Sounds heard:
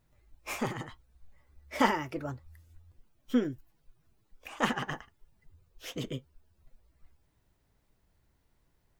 laughter, human voice